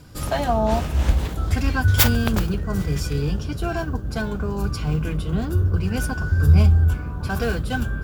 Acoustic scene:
car